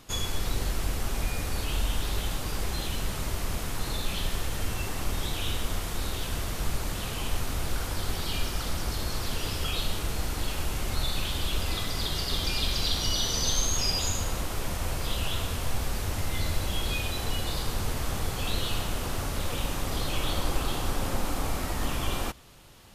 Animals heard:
Black-throated Green Warbler, Hermit Thrush, Ovenbird, Red-eyed Vireo